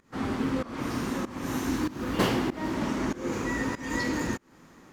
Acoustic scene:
subway station